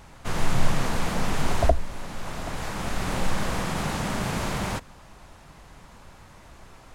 FOA Recording made with the Sennheiser Ambeo VR Mic and a Zoom f8 of the outdoor pool "Prinzenbad" in Berlin, Germany at night. You heear some water dripping and the subway driving by